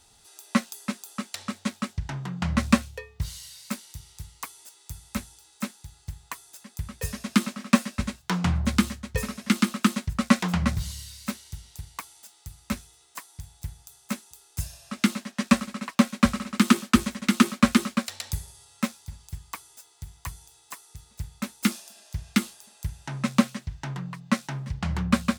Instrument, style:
drum kit, latin